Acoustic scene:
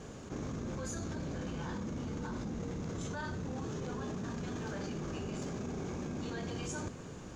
subway